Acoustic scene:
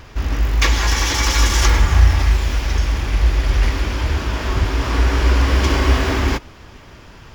street